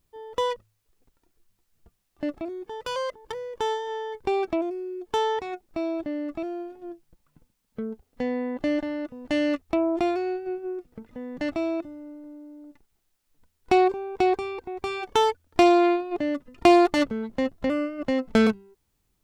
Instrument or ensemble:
acoustic guitar